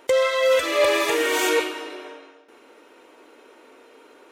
game-lose
This is a small progression for when a player loses a game. Created in GarageBand and edited in Audacity.
digital, synthesized, electronic, notification